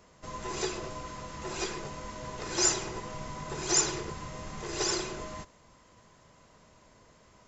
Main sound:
slide rail